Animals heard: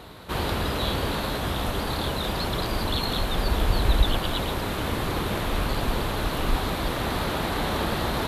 Eurasian Skylark